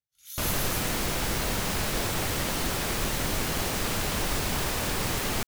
JinglingBells Wreath 02
a wreath of small metal bells jingling
jingle, jingling, bells